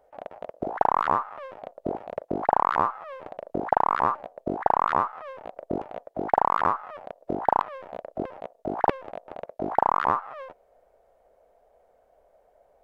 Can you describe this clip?
One in a series from a very strange and wonderful patch I created with my Nord Modular. This one is weird and squidgy and almost rhythmic, but not totally on his feet.